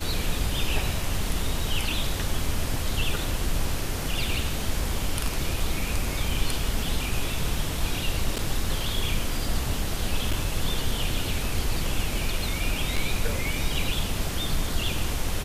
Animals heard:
Blue-headed Vireo, Eastern Wood pewee, Red-eyed Vireo, Tufted Titmouse